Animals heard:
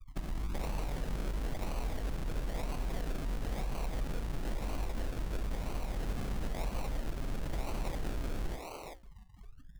Hawaii Amakihi, House Finch